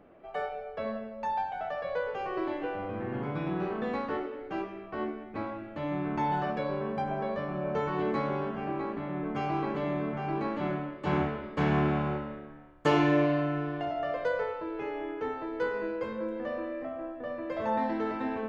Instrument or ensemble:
solo piano